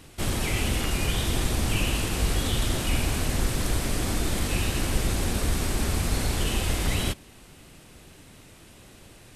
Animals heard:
Scarlet Tanager